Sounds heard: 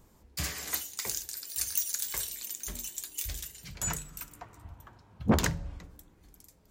door open close, footsteps, keychain